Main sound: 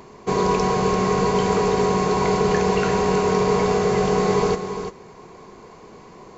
pump